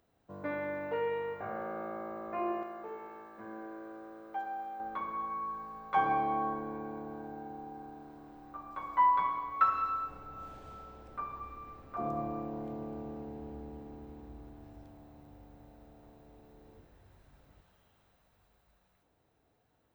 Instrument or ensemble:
solo piano